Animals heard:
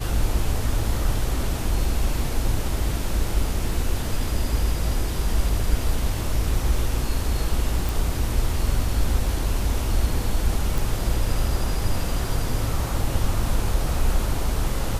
Dark-eyed Junco